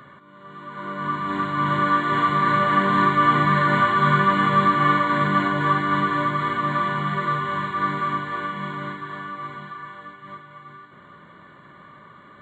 A luscious pad/atmosphere perfect for use in soundtrack/scoring, chillwave, liquid funk, dnb, house/progressive, breakbeats, trance, rnb, indie, synthpop, electro, ambient, IDM, downtempo etc.
evolving, soundscape, house, 130-bpm, 130, wide, effects, dreamy, long, pad, progressive, ambience, melodic, expansive, reverb, morphing, luscious, liquid, atmosphere